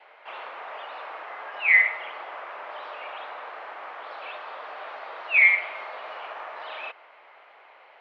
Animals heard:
Chestnut-sided Warbler, Ovenbird, Red-eyed Vireo, Veery